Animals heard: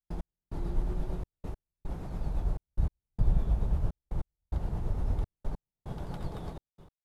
Red-winged Blackbird